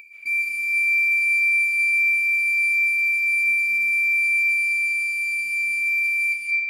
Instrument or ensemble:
renaissance organ